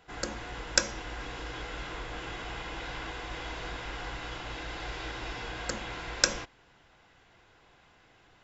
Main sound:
valve